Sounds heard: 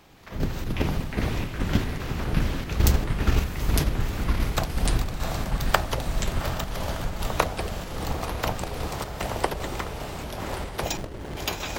cutlery dishes, footsteps, keyboard typing